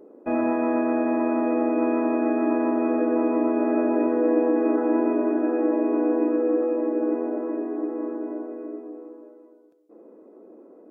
A warm bell tone generated in CoolEdit with reverb and slight delay added. Fade-out.
pad, soundscape, mellow, layered, spacey, background, processed, ambience, bell, effect, light, bell-tone, airy, fade-out, fade, cinematic, atmospheric, synth